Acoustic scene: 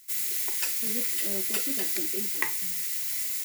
restaurant